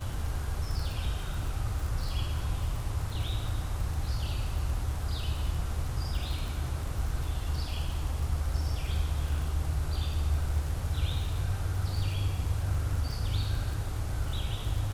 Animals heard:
Red-eyed Vireo